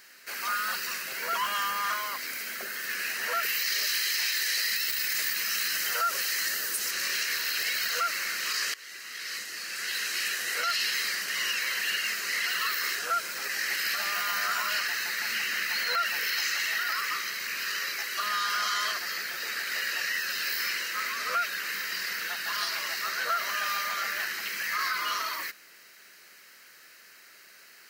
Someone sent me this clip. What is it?
Bowers Marsh SoundScape
Soundscape recorded at Bowers Marsh, Essex, UK in the early afternoon of 24/06/2022. Black-headed gulls can be heard throughout. Other birds include greylag goose, Canada goose and coot, plus some others.
This was a very windy day.
Recorded with a parabolic mic attached to a Zoom F6.
ambient, birds, nature, RSPB